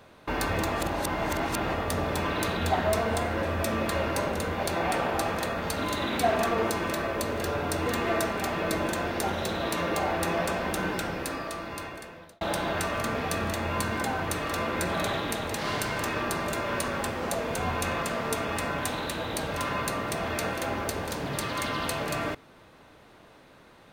20170423 raw.midside
By request, the raw recording from a Mid/Side setup. Left channel is from a shotgun microphone (MKH60) pointed at an egg timer, and the right channel is from a figure-8 mic (MKH30) getting street ambiance from my balcony. Gear used, Sennheiser MKH 60 + MKH 30 into Shure FP24 preamp, and Tascam DR-60D MkII recorder.
ambiance, atmosphere, field-recording, mid-side, technique, test